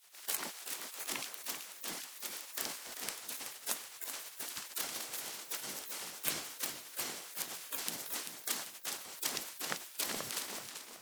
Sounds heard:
run